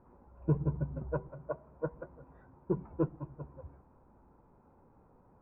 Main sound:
laughter